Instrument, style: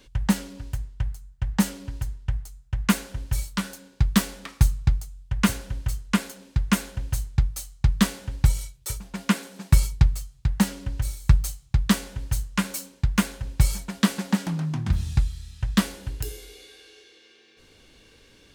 drum kit, rock